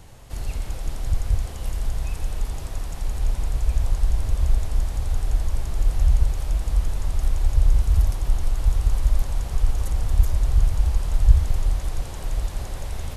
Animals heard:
Tufted Titmouse